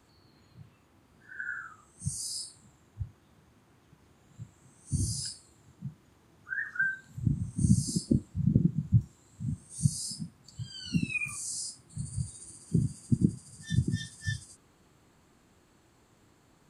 birds at the city.
birds, sing